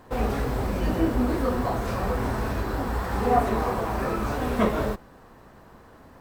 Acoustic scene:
cafe